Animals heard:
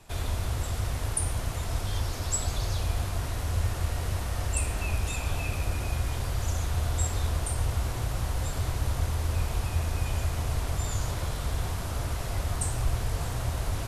Tufted Titmouse, unidentified bird